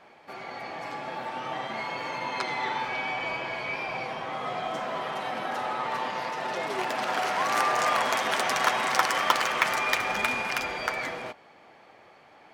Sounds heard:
applause, crowd, cheering, human group actions